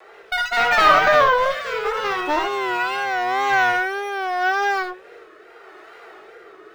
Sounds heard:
wind instrument and woodwind instrument, musical instrument, music